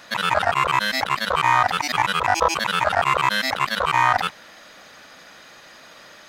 Robo Garble 1
A long robotic garble that can be cut down to whatever length you need
glitch, science-fiction, abstract, weird, future, digital, machine, robot, noise, robotics, computer, strange, artificial, electromechanics, electronic, electronics, electric, sci-fi, mechanical